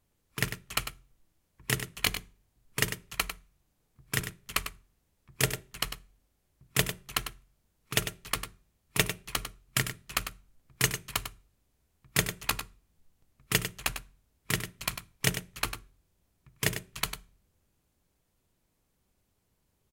Stapler Sound
Desk, Office, Stapler, Table